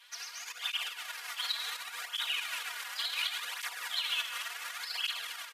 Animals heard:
Black-throated Blue Warbler, Red-eyed Vireo